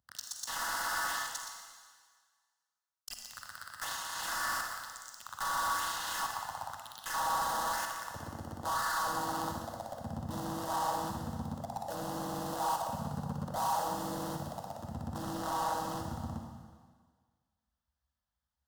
A truly horrible collection of spitting growling electronic noises. Part of my Electronica pack.
120bpm, drum, electro, electronic, electronica, music, noise, percussion, processed, rhythmic, synth